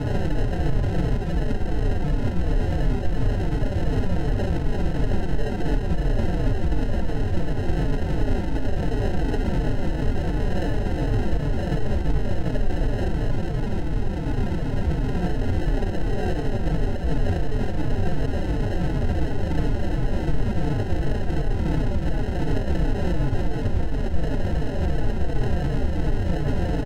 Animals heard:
Black-throated Blue Warbler, Mourning Warbler, Ovenbird, Pine Warbler, White-throated Sparrow